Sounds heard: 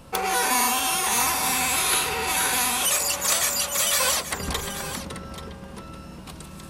printer, mechanisms